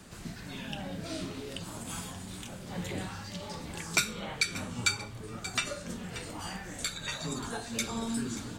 UK Cafe Restaurant - medium to busy - chatter cutlery crockery
Medium to busy cafe/restaurant in the UK with chatter, cutlery and crockery sounds.
Atmos, Atmosphere, British, Busy, Cafe, Chatter, Crockery, Cutlery, England, Interior, Medium, Murmur, Restaurant, Speaking, UK, Voices